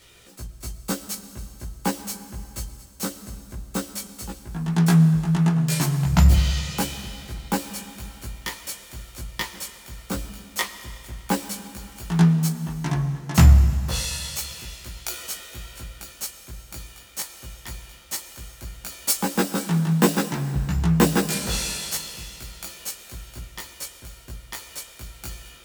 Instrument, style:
drum kit, latin